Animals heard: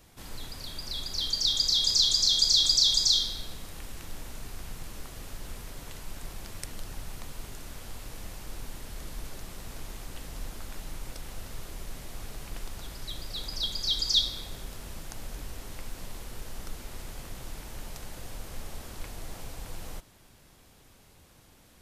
Ovenbird